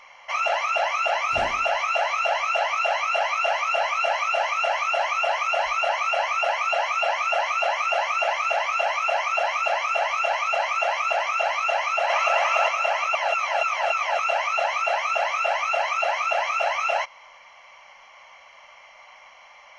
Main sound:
alarm